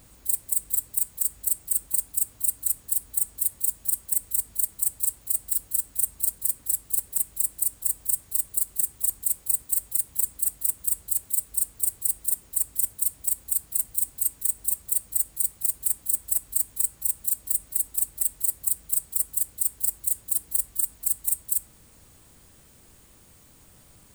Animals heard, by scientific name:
Tettigonia hispanica